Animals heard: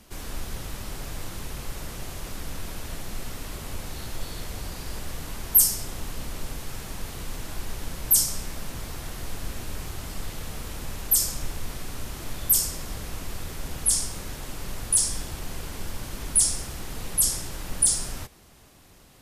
Black-throated Blue Warbler, Eastern Chipmunk